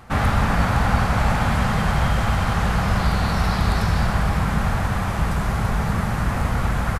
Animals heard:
Common Yellowthroat, Song Sparrow